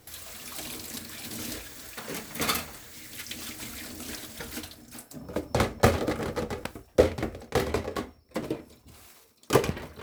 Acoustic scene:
kitchen